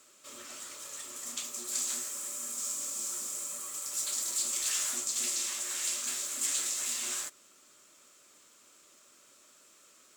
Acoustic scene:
restroom